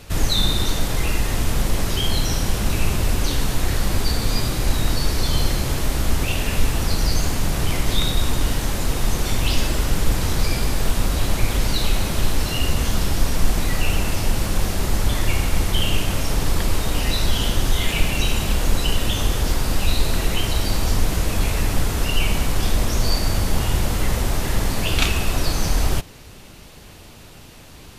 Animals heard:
Black-throated Green Warbler, Blackburnian Warbler, Red-eyed Vireo